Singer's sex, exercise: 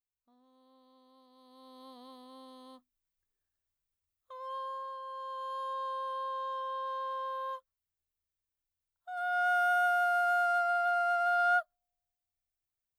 female, long tones